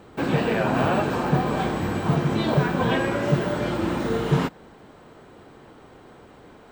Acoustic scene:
cafe